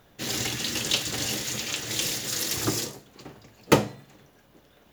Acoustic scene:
kitchen